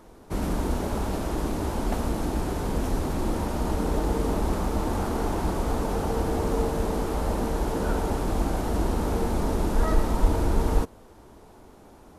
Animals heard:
Canada Goose